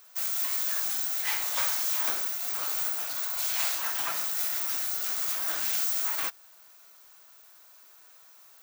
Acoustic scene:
restroom